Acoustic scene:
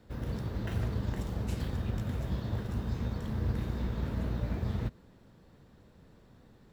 residential area